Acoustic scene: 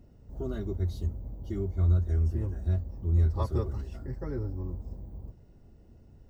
car